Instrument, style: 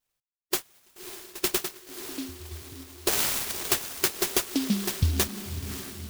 drum kit, neworleans